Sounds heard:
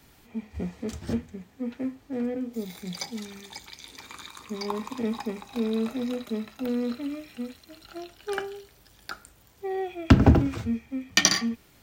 cutlery dishes, running water